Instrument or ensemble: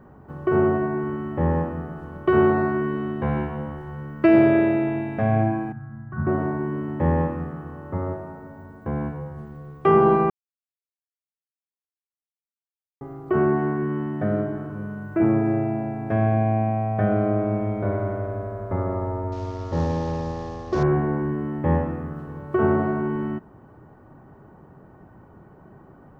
solo piano